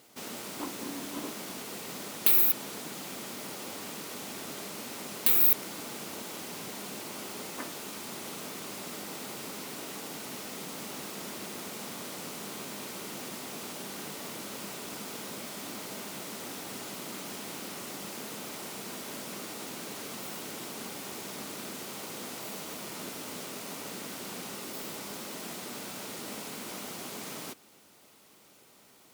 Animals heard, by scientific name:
Isophya modestior